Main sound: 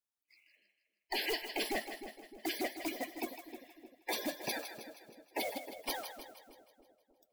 laughter